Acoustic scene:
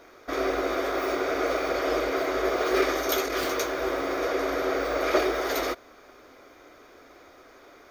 bus